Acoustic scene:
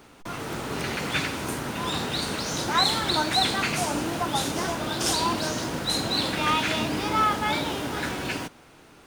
park